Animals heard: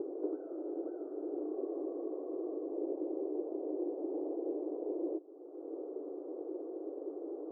American Crow, Northern Flicker, unidentified bird